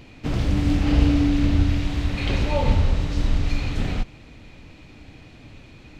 Steam Train, pulling out of Pickering Station, UK (different one to Steam Train 1)
Recorded binaurally, using a home-made set made from Primo EM172 capsules into a Zoom H2.n recorder.
More information here: